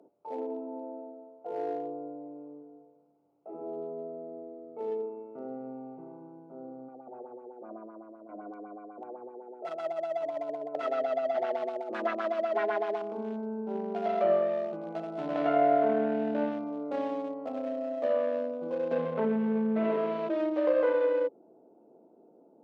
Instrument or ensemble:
solo piano